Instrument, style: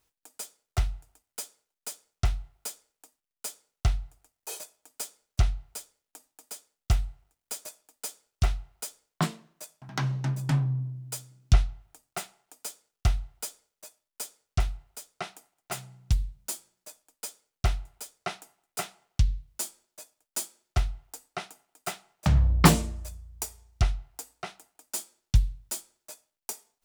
drum kit, reggae